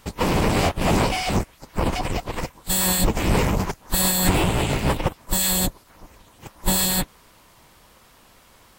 Whenever I use my USB stick, my computer always makes an awful noise. I decided to record it and see if any of you guys can make anything out of it.
To me it sounds like some sort of aliens or robots talking to each other.
The only editing done was noise removal to get rid of the fuzziness and amplification to make it a little bit louder.